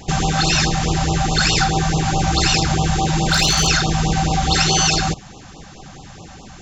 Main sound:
slide rail